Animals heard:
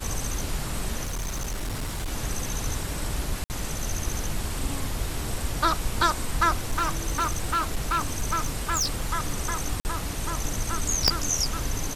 Egyptian Goose